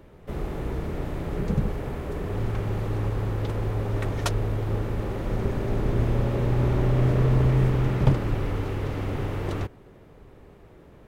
driving a car in the city (stereo)
The full situation of driving a car from opening the car and starting the motor to driving from estate to city highway to parking the car.